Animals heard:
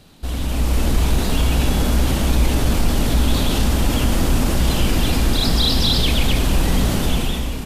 Mourning Warbler, Red-eyed Vireo